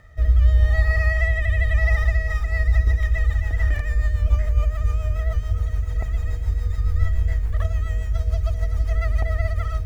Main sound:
mosquito